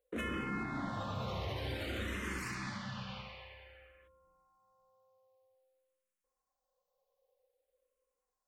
Chime of Doom
Big orchestral Chime playing C key with other instruments.
dark, doom, orchestra, effect, short, hit, low, movie, violins, chimes, cinematic, scary, chime, symphonic, tense, orchestral, bend-up, massive, up, strings, sting, film, accent